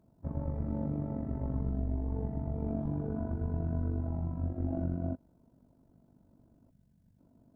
Mysterious Horror Theme Song
An Intense Mystery & Horror themed song for to be used in any project.
If you are planning to use it I would really aprreciate credits <3